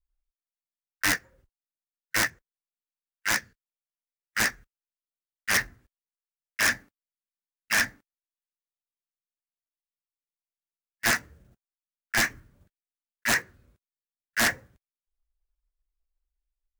Toy Pig MM108
A cute toy pig recorded with a Canon SX 510HS in the most non professional environment possible.
I used a De-reverb, a De-noise toosl and some EQ.
animal, cute, funny, pig, piggy, toy